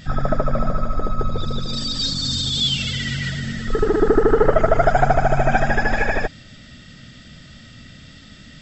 really messed up audio of me talking you cant even tell so it sounds like an alien and i added a droning to give it a good feel